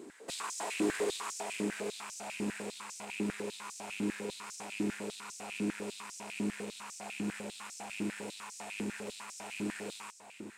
Recorded inside a propellor plane when we were still ascending (and flew through clouds) Sound is slightly different than ambience 2